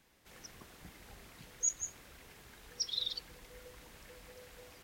Herrerillo capuchino :: Crested tit
Paisaje sonoro del atardecer. Sonido de la garganta cercana, en primer plano canta un Herrerillo capuchino.
Soundscape sunset. Sound from a near gorge, in the foreground a singing Crested tit.
Grabado/recorded 20/07/14
ZOOM H2 + SENNHEISER MKE 400
birds, brook, crested-tit, herrerillo-capuchino, La-Adrada, mountain, naturaleza, nature, pajaros, Spain, water-stream